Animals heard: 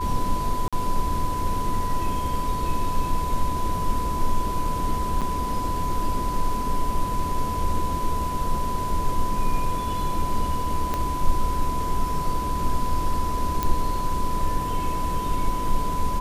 Black-throated Green Warbler, Brown Creeper, Hermit Thrush